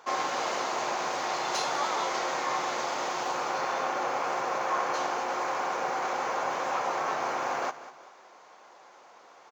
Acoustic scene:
subway